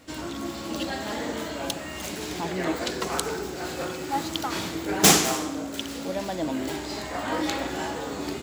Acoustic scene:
restaurant